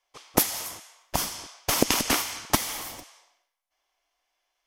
Indy Blow Darts Cue 3
Blow darts being fired at a running man.
blow, dart, film, movie, radio, sfx, sound-effect, tv